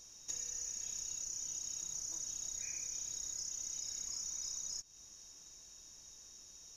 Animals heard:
Amazonian Trogon, Black-faced Antthrush, Gray-fronted Dove, Plumbeous Antbird, unidentified bird